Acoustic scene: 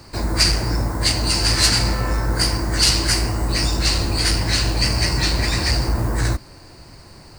park